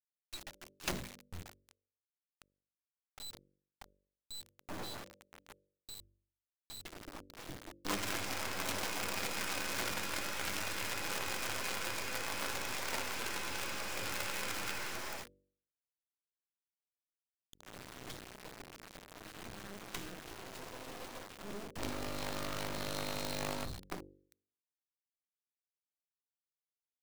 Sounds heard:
coffee machine, cutlery dishes